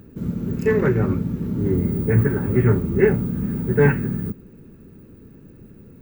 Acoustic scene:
car